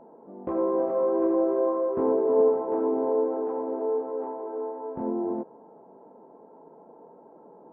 sweet chords
e-piano, chord progression in c-major, 80bpm with some delay and huge reverb...
chords, c-major, delay, melody